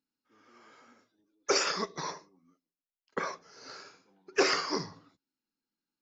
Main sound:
cough